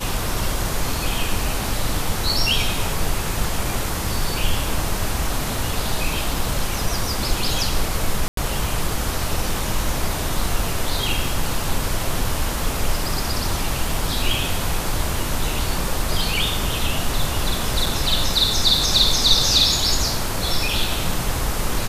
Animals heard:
Chestnut-sided Warbler, Ovenbird, Red-eyed Vireo